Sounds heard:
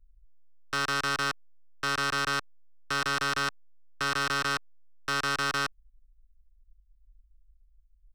alarm